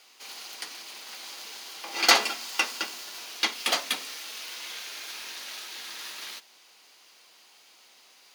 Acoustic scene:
kitchen